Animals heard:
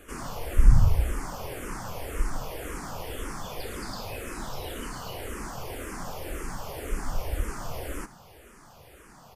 Fox Sparrow